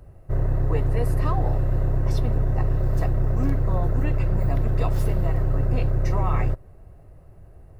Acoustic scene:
car